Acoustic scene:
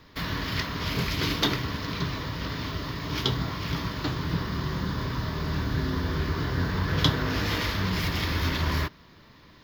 street